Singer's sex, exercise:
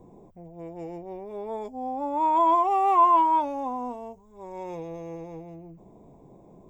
male, scales